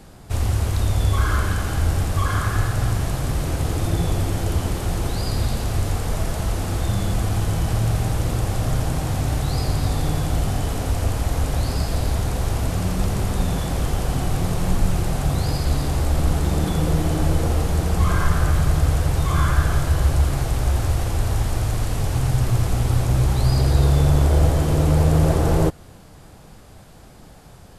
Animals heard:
Black-capped Chickadee, Eastern Phoebe, Red-bellied Woodpecker